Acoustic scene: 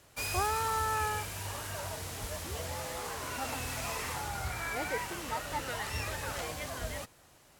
park